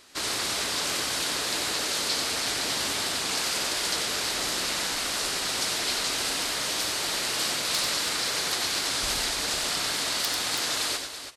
memorial rain more4startrek2
Memorial Day weekend rain and thunderstorm recordings made with DS-40 and edited in Wavosaur. I really want to leave now, please make it stop.
thunder, storm, rain, ambience